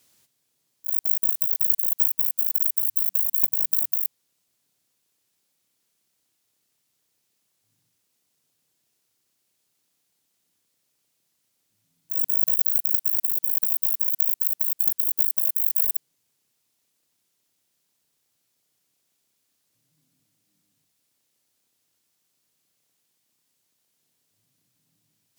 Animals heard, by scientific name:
Bicolorana bicolor